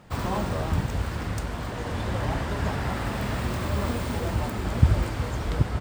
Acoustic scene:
street